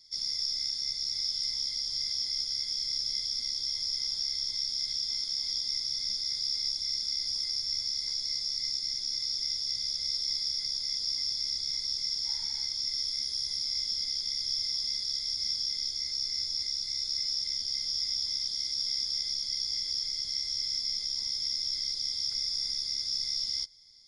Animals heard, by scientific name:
Boana albopunctata